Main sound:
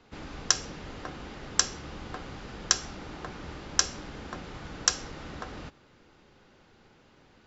valve